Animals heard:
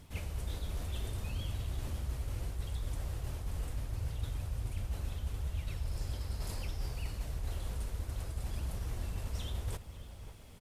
Black-headed Grosbeak, Orange-crowned Warbler, Western Tanager